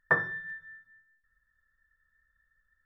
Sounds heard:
piano, keyboard (musical), musical instrument, music